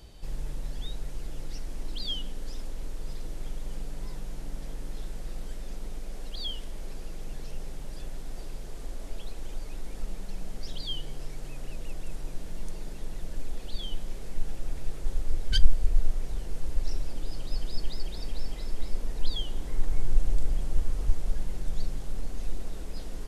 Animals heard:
Hawaii Amakihi